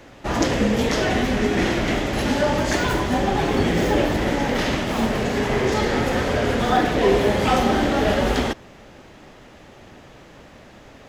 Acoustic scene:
crowded indoor